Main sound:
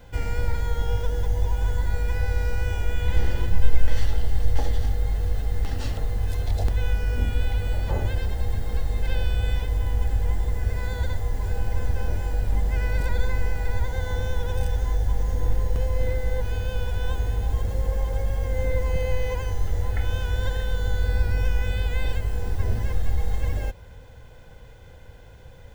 mosquito